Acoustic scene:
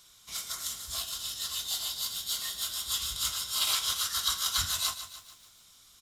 restroom